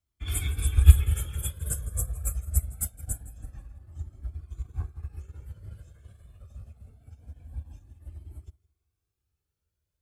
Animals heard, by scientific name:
Yoyetta celis